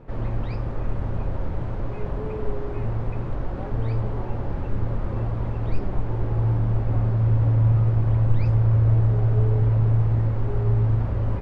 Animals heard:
Azara's Spinetail